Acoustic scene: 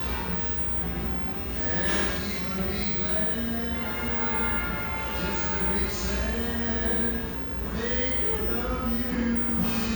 restaurant